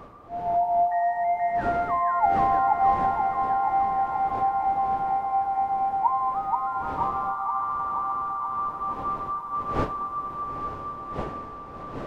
flutey loop
filtered flute for loopn
filter, flute, loop